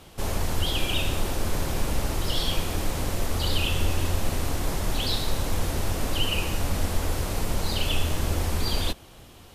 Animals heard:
Red-eyed Vireo